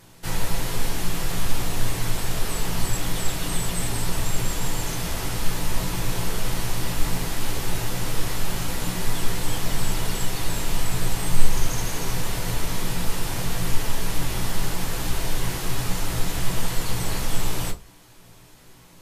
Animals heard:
Golden-crowned Kinglet